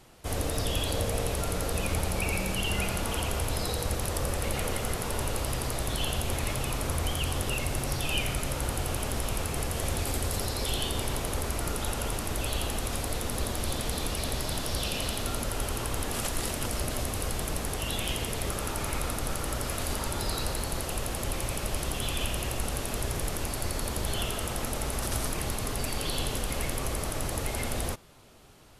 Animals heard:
American Robin, Red-eyed Vireo